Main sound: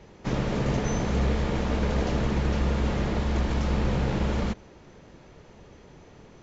fan